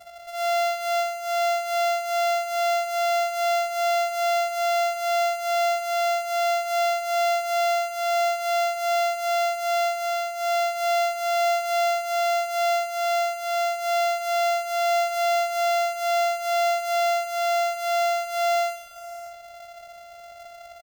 water wineglass4
Rubbing finger on wine glass filled with water. Recorded using mono microphone and ensemble. No post processing
00-M002-s14, rim, rub, water, wineglass